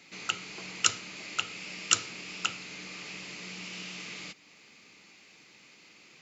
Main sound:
valve